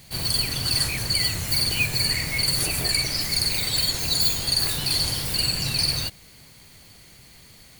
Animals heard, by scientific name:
Gryllus campestris